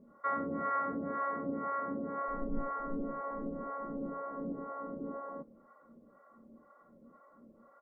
Dflat augment
Another shimmering drone-like loop
disturbed, drone, loop, soft